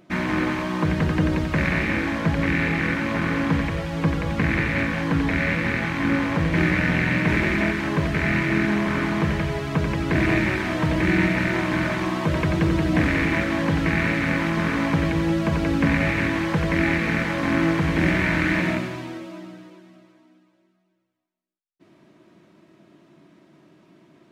Simple, sad chords with an ambient drum pattern accompanying.
I created this with Logic Pro X and a basic soft synth that come with the software. The drums have some effects from Fabfilter's "Timeless" plugin, and also some distortion, but nothing too fancy.